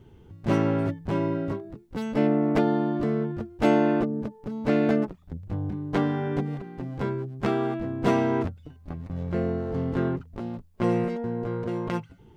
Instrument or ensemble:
acoustic guitar